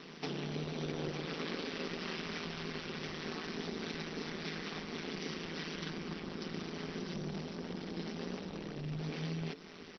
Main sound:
car